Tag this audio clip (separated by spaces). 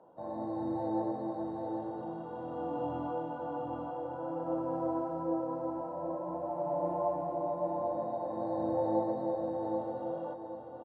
fx synth loop electro pad